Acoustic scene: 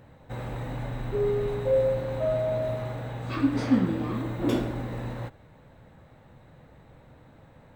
elevator